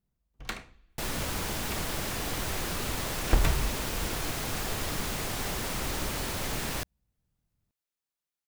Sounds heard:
slam, door, domestic sounds and home sounds